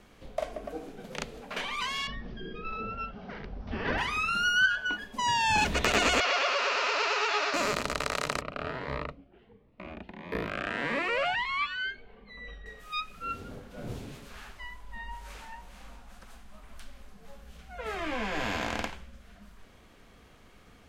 door wood open close very squeaky wobbly
close, door, open, squeaky, wood